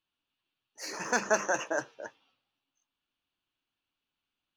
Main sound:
laughter